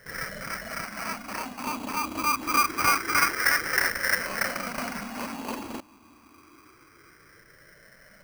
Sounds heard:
gull and seagull, bird, wild animals, animal